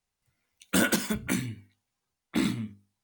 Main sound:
throat clearing